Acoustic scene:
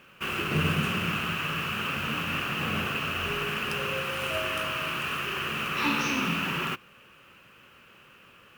elevator